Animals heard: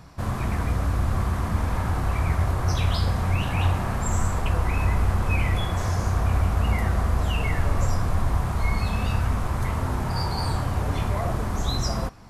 Gray Catbird